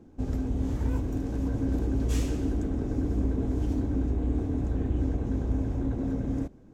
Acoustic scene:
bus